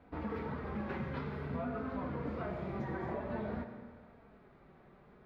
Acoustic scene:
cafe